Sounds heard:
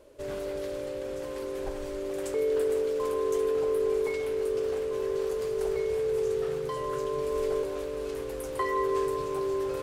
rain, chime, water, bell